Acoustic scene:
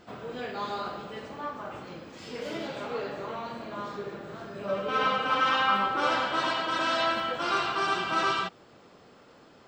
subway station